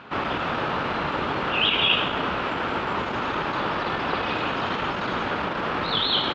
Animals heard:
Black-capped Chickadee, Ovenbird, Red-eyed Vireo